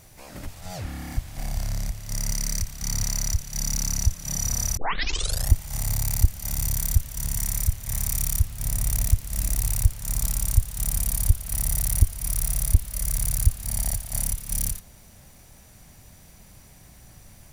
Rhythmical interference generated from a No-Input Mixer
Feedback, Interference, Loop, Mixer, No-Input